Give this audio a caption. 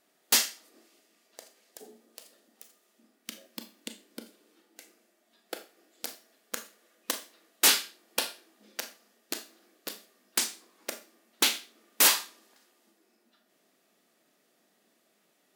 slap slaps hit punch punches foley
hit, slaps, punch, punches, slap